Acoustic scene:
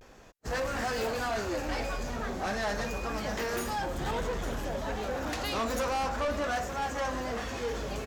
restaurant